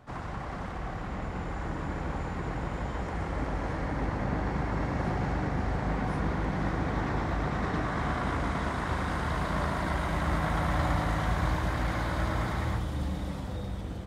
Bus Parking
bus, parking, vehicle